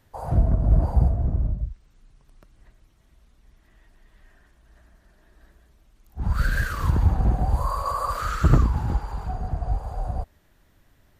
Wind long
wind breeze swoosh air gust
air, breeze, gust, swoosh, wind